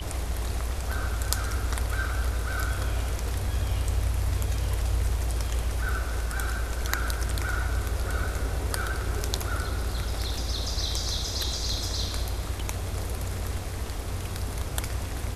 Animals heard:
American Crow, Ovenbird